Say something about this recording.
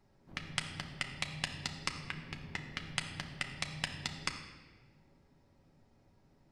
The sound was created by smacking a harmonica against the palm of a hand. The sound was amplified in Pro Tools.